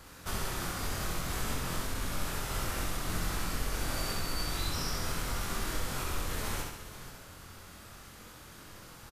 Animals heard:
Black-throated Green Warbler, Mourning Dove